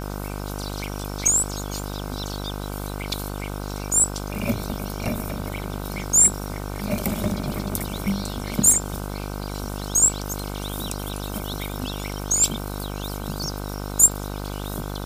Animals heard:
Red-cheeked Cordonbleu